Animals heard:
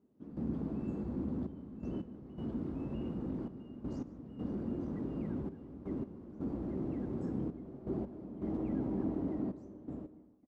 Melodious Blackbird, Rufous-capped Warbler